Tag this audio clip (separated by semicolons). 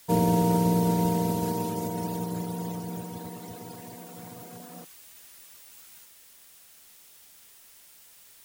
Carillon-Chimes; Church-Bells; Songs